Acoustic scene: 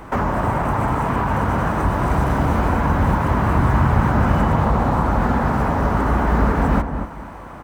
street